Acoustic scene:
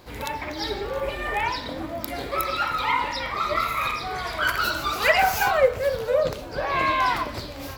park